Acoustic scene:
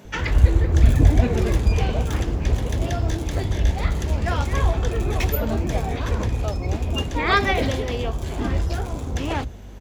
residential area